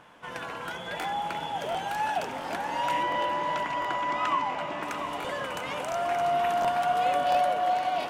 Cheering in a baseball setting
clapping, cheering, crowd, baseball, sports, applause, ballpark